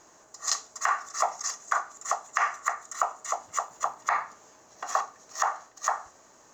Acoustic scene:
kitchen